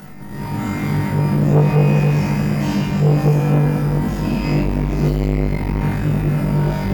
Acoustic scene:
cafe